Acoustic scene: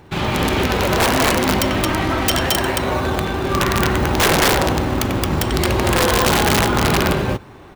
restaurant